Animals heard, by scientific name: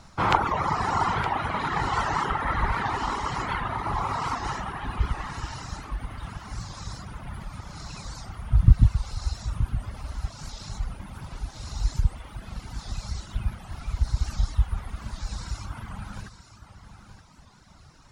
Neotibicen robinsonianus